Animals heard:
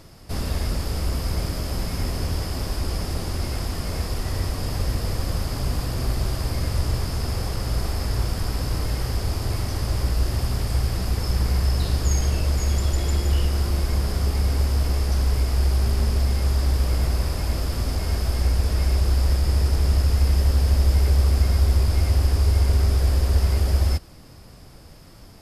Song Sparrow